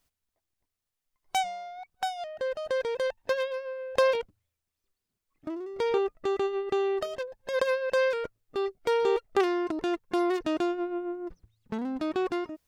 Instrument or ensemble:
acoustic guitar